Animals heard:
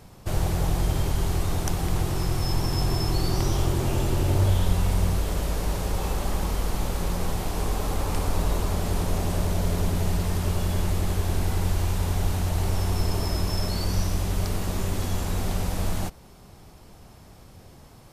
American Robin, Black-throated Green Warbler, Hermit Thrush